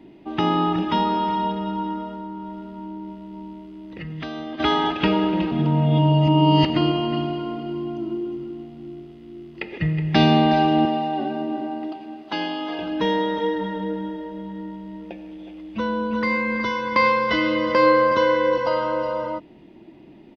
chordal meandering 9
chords improvised on guitar